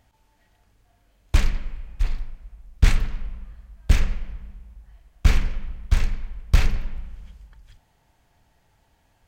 books banging on a door
sound of books hitting a door (from the other side). Recorded for my short film.
bang, banging, book, books, door